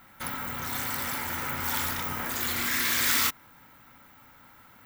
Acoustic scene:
restroom